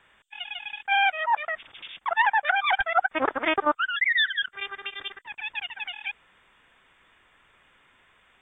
TV Audio 1
Cartoony TV sounds, similar to the ones in animal crossing
cartoon, freaky, sounddesign